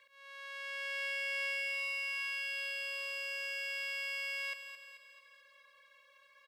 buzzring1-chiptone
8-bit, 8bit, arcade, chip, chippy, chiptone, decimated, game, lo-fi, retro, vgm, video-game, videogame